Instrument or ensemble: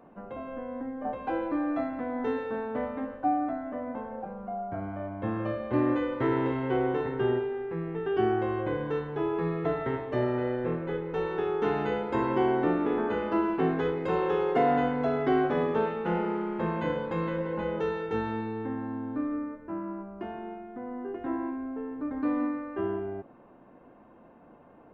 solo piano